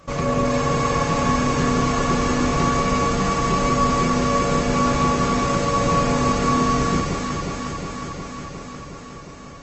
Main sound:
slide rail